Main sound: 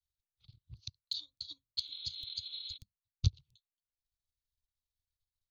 cough